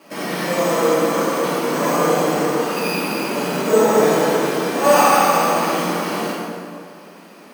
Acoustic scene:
subway station